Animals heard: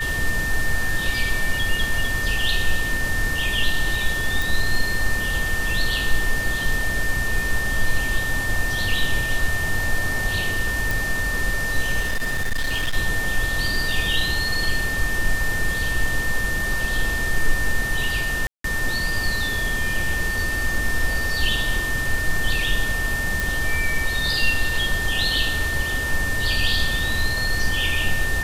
Black-throated Green Warbler, Eastern Wood pewee, Hermit Thrush, Red-eyed Vireo